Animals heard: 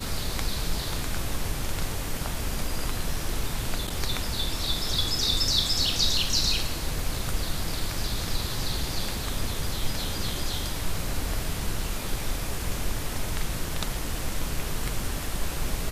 Black-throated Green Warbler, Ovenbird